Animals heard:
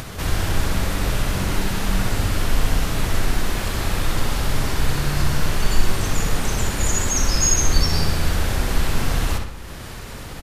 Blackburnian Warbler, Brown Creeper